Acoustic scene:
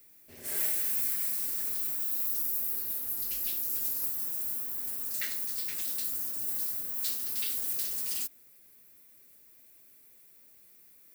restroom